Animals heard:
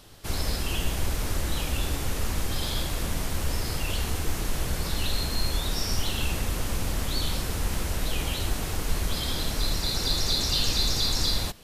Black-throated Green Warbler, Ovenbird, Red-eyed Vireo